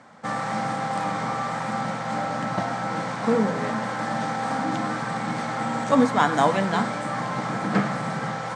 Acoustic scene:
cafe